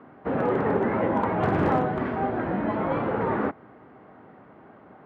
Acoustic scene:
restaurant